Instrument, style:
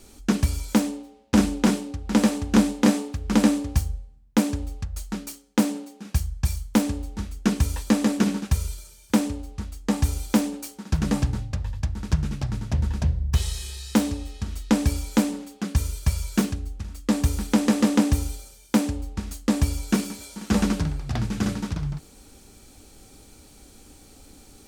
drum kit, funk